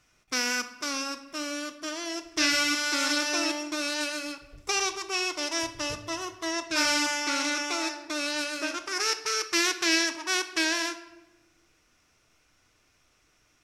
My little aaaaaaaaaaaaaaaaaa
kazoo, MLP-song